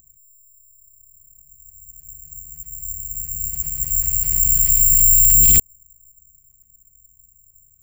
Fade In Sound Effect(5)
Here is a very different fade in effect that I created using "jobro's" sound effect. It is one of my first fade in effects that sounds this way(I can't really describe it).
Edit, Film